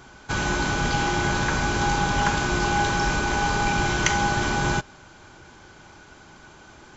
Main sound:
pump